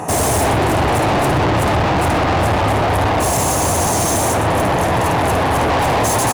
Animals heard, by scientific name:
Pauropsalta mneme